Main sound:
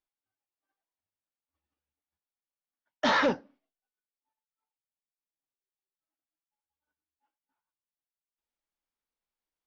cough